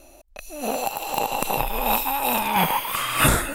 Human DyingBreath 03
A clean human voice sound effect useful for all kind of characters in all kind of games.